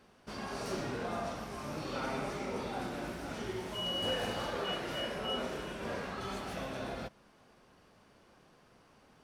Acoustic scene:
cafe